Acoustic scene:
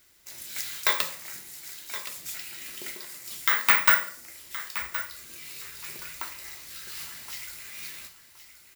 restroom